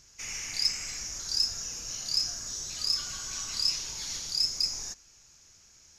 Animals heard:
Cobalt-winged Parakeet, Mealy Parrot, Plumbeous Antbird